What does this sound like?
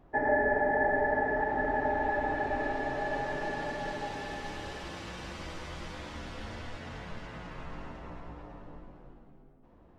Alien Message and Arrival
A composed sound effect of an Alien Message and Space Ship Arrival. Possibly better suited for some sort of space amphibian? The last few seconds of the sound clip might also be well suited for horror-suspense strings.
sci-fi, spaceship, alien, space